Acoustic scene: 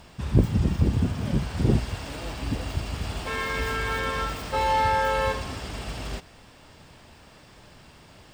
street